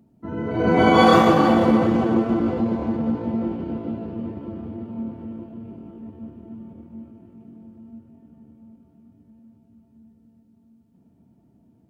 harp band filtered sample remix